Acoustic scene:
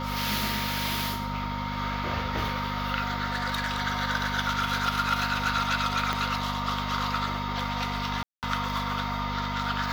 restroom